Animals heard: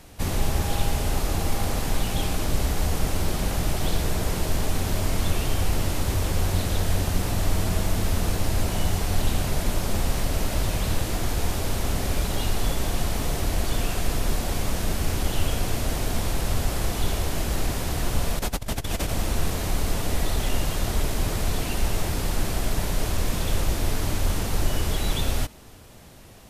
Hermit Thrush, Red-eyed Vireo